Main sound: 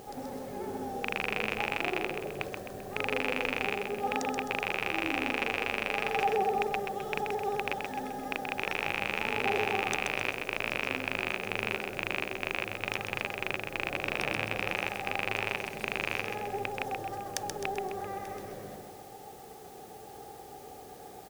mosquito